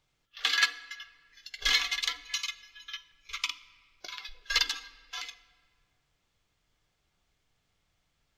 Medieval Sword Equipment
A metalic weapon sound resembling a sword that is being carried around. Created from recording a head scratcher and pitch shifting it down.
Equipment, Medieval, Metal, Metallic, Sword, Weapon